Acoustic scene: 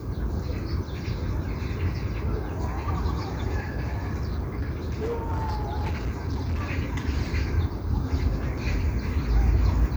park